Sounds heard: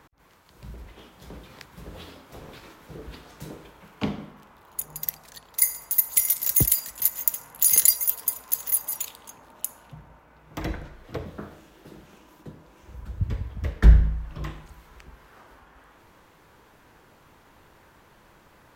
door open close, footsteps, keychain